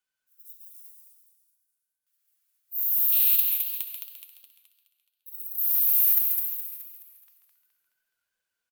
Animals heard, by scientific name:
Poecilimon sanctipauli